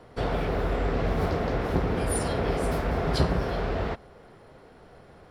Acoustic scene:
subway